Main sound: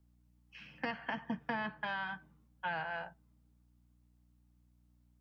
laughter